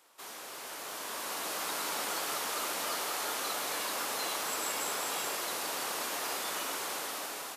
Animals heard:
Golden-crowned Kinglet, Winter Wren